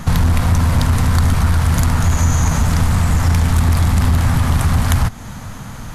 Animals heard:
Blue-winged Warbler